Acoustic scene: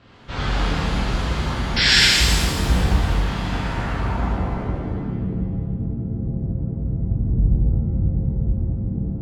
residential area